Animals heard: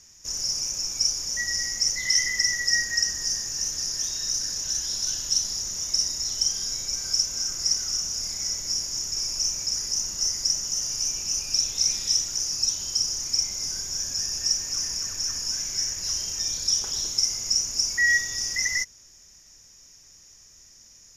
Black-faced Antthrush, Collared Trogon, Dusky-capped Greenlet, Hauxwell's Thrush, Thrush-like Wren, Wing-barred Piprites, Yellow-margined Flycatcher, unidentified bird